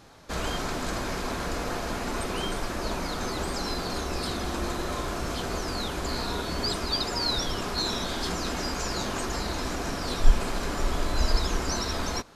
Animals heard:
Rufous-collared Sparrow